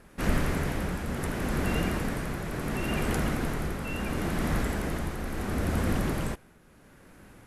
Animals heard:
Tufted Titmouse